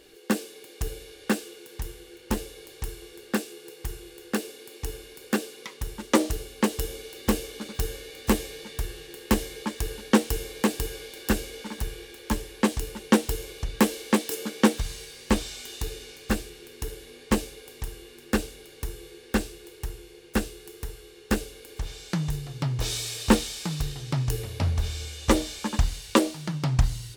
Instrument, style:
drum kit, rock